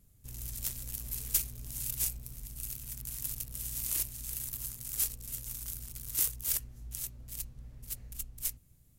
Rubbing tooth brushes against each other, recorded with Neumann TLM103
brush, brushes, friction, rubbing